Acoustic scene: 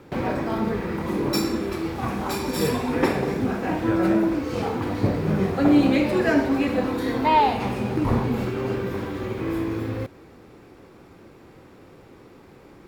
crowded indoor